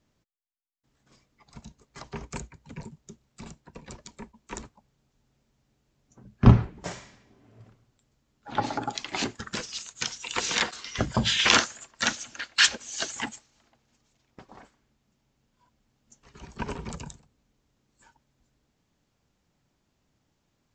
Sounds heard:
keyboard typing, wardrobe drawer open close